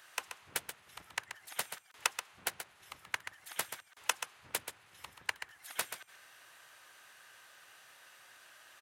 Tracks> Add new> stereo tracks
Paste interesting sound
Effect> progressive variation of the height >
Initial change tempo 131%
Final change: 75%
Effect> Normalize> Maximum Amplitude: 1.0dB
Effect> Change the speed> 50 Percentage change